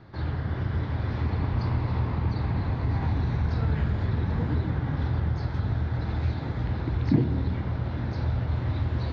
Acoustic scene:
residential area